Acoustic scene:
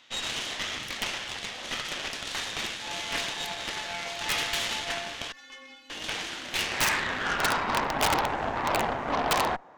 subway station